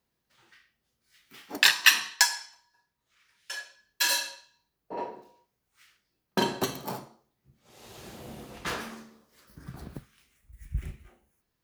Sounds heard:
cutlery dishes, wardrobe drawer open close